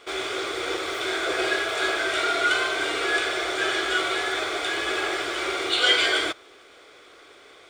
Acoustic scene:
subway